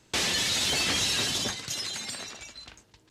A large amount of plate glass smashed and falling on wooden floors
Original recording: "G26-07 Windows Breaking" by Craig Smith, cc-0
glass, shattering, window